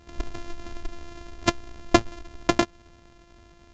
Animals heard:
Eastern Wood pewee